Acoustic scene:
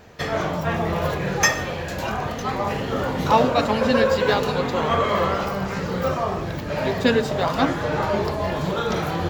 restaurant